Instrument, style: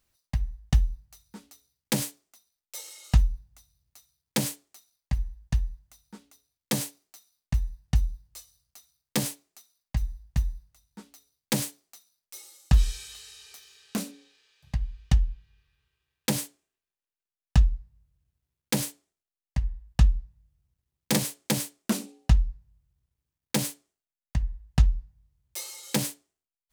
drum kit, rock